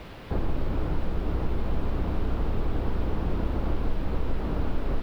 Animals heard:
Black-throated Green Warbler, White-throated Sparrow